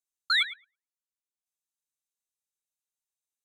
instant teleport
Very brief sound effect, yet another attempt at making an "Astroboy"-style sound effect - kind of like a character in a film being instantly zapped from one place to another.
science-fiction, sci-fi, echo, space